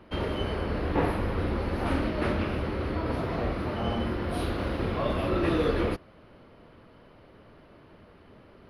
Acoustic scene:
subway station